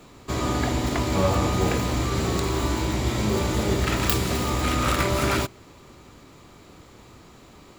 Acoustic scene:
cafe